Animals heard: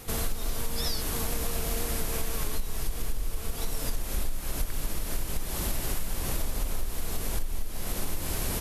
Hawaiian Hawk